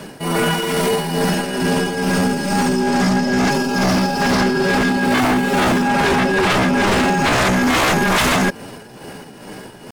A dark, glitchy ambient soundscape made in FL Studio.